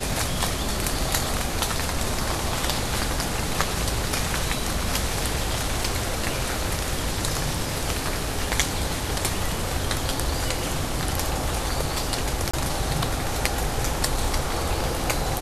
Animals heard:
unidentified bird